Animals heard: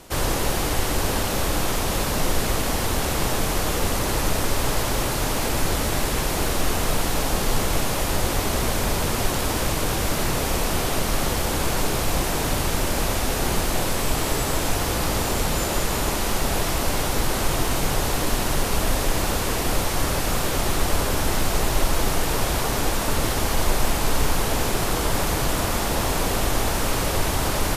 Golden-crowned Kinglet